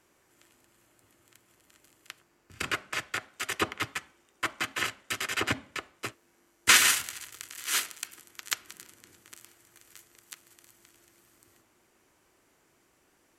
Vinyl static
static and pooping from a vinyl before any music begins and if the needle isn't correctly placed onto the vinyl.